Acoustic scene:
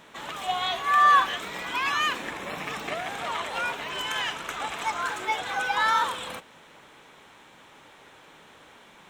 park